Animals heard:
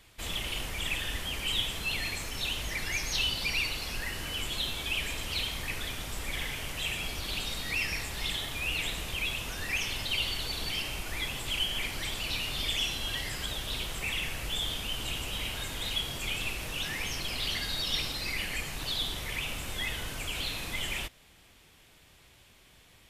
American Robin, Hermit Warbler